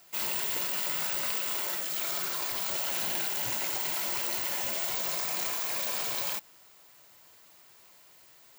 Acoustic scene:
restroom